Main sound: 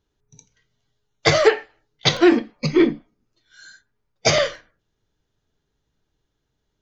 cough